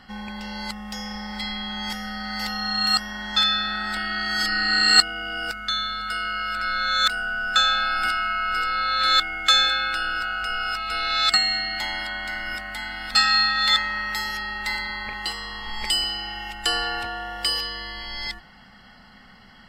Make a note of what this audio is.
Construction steel bars
Playing on galvanized steel supports for building small houses. Happened to touch one such in a shop for building small houses. Was surprised how nice sounds these raw steels had. Bought some of them, made a rig for holding them, and followed up with doing recordings of the crispy sounds. There are lots of metal stuff in the house building business, which produce harmonic vibrations.